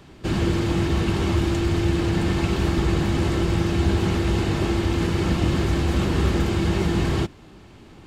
A short extract of our dishwasher at work.
Recorded with Zoom H6 recorder and Rode NTG-2 Shotgun Microphone. Cleaned and edited with Reaper.
cleaning, dishwasher, machine, wash, washer, washing, water